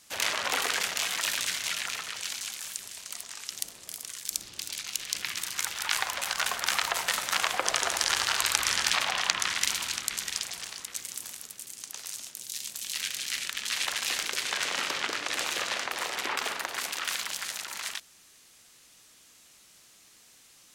Dropping nails from a box.
Recorded with ZOOM H1. Dropping nails from a box to a desk. Edited with reverb.
abstract, ambient, effect, fun, indoor, machine, mechanic, sounddesign, strange, texture, weird, working